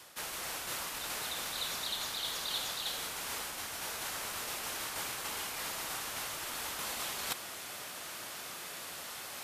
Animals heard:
Ovenbird